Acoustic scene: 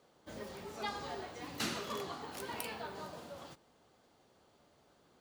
cafe